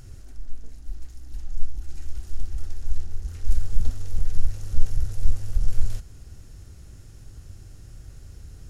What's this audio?
Road Bike, Wheel, Spin, LFE, Hi Speed
The sound of a road bike wheel being cranked at high speed whilst clasped off the ground
Bike, LFE, Spin, Transport, Vehicle, Wheel